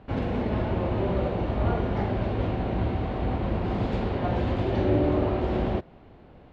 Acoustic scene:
cafe